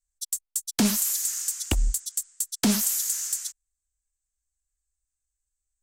Dubstep Break
This is a beat I made using a custom bassdrum synth and then taking one of my snares and super saturating it but avoiding clipping. The idea was a brick of 200hz at 0db that start from sine and goes all the way to square in an attempt to kind of "cheat" dynamics. This sounds very dull alone but very punchy with some bass and synths going on. Give it a try!
break, sample